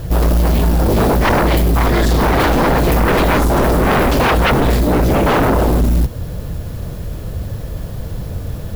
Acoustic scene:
crowded indoor